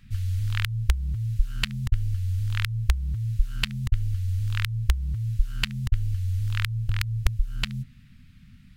bassline with clicks e c120bpm-06
bassline with clicks e c120bpm
acid, ambient, bass, bassline, bounce, club, dance, dub-step, electro, electronic, glitch-hop, house, loop, rave, seq, sequence, synth, synthline, techno, trance